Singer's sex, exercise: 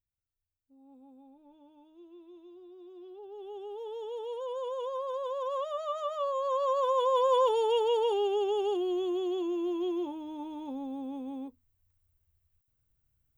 female, scales